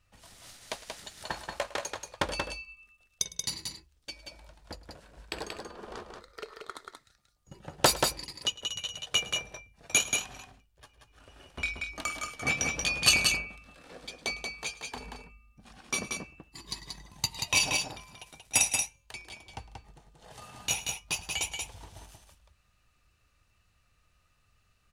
Glasses Kitchen IO
A kitchen kind of sound i made by putting some cups, glasses and other stuff onto a table and then randomly pushed them against each other.
ambience, athmo, cups, glass, glasses, home, kitchen